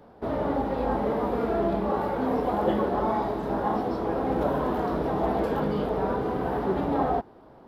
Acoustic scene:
crowded indoor